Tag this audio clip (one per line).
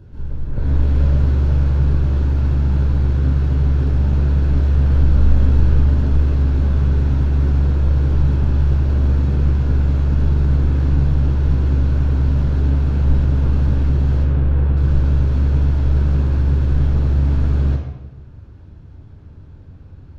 blowing
wind
fan